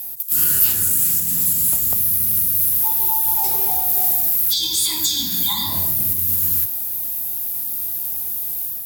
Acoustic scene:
elevator